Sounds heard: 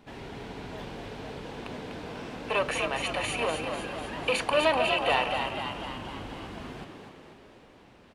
subway and metro and underground, rail transport, vehicle